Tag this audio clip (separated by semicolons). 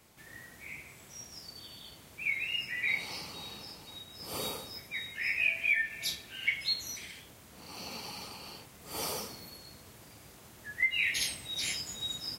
bird; morning; snore